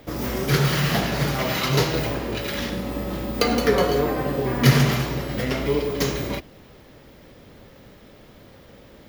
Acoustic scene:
cafe